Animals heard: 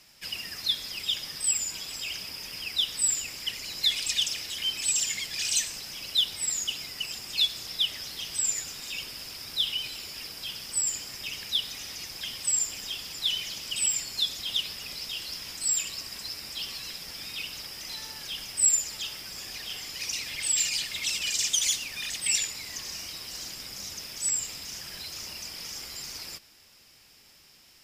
Scarlet-chested Sunbird, Southern Black-Flycatcher, White-browed Sparrow-Weaver